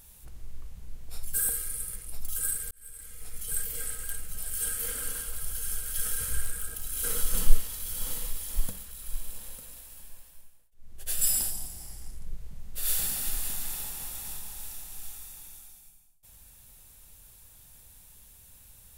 Miked at 3-4" distance.
Salt poured into metal and glass receptacles.
pour, salt, sand, shake, shaker